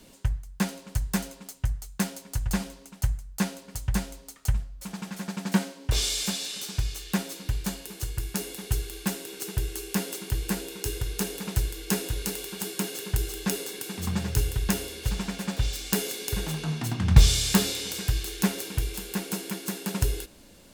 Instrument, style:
drum kit, dance